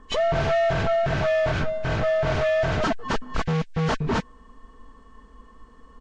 Hold the siren, Its a glitch!
bending, circuit-bent, coleco, core, experimental, glitch, just-plain-mental, murderbreak, rythmic-distortion